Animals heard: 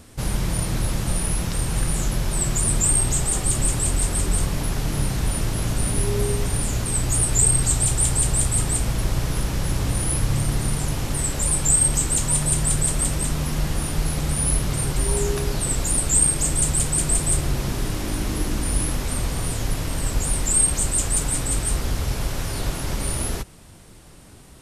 Bananaquit, White-tipped Dove